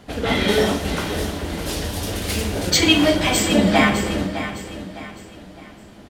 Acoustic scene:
subway